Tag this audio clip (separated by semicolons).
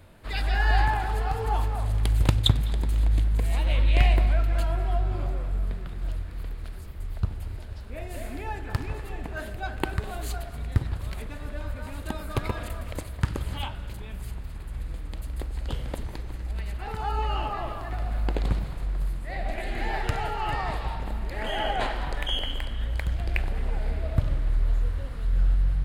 game; goal; competition; football; exterior; shouting; match; sport; soccer; ball; binaural; foot; spanish